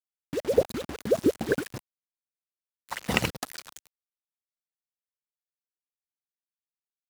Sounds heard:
water, liquid